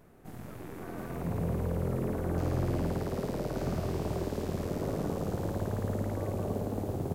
a remix of the shortwave radio pack by Koen- mixed in reason w/ reverbs&chorus